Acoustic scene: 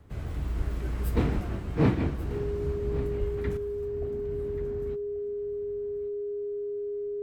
bus